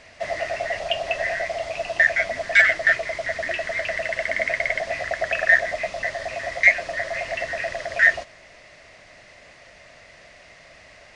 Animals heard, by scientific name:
Boana bischoffi, Leptodactylus latrans, Rhinella icterica, Sphaenorhynchus surdus